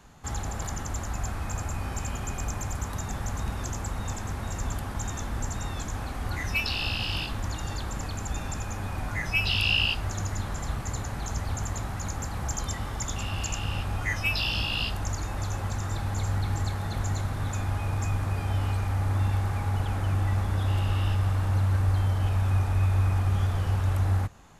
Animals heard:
Red-winged Blackbird, Tufted Titmouse